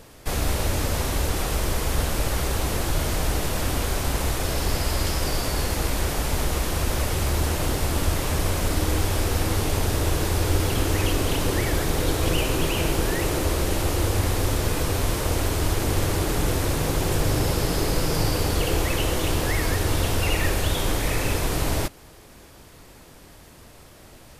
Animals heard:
American Robin, Orange-crowned Warbler